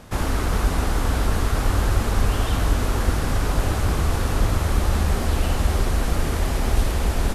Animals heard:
American Robin